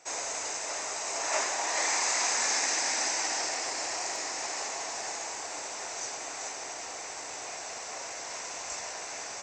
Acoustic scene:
street